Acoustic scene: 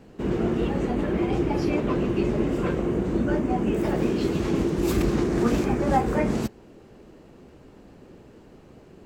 subway